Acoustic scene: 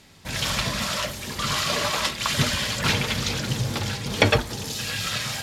kitchen